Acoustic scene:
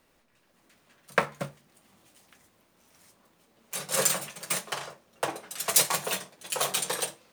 kitchen